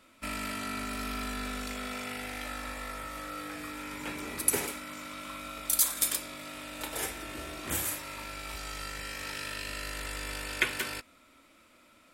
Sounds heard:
coffee machine, cutlery dishes, wardrobe drawer open close